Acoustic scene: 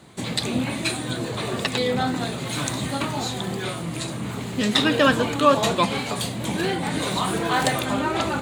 crowded indoor